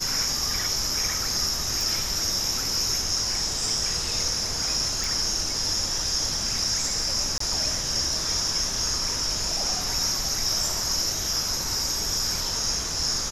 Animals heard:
Russet-backed Oropendola, Undulated Tinamou